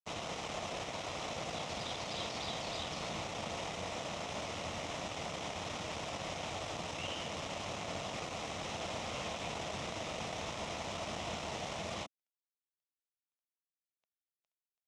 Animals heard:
Ovenbird, Unknown